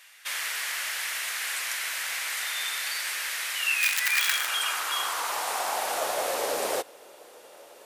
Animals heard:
Hermit Thrush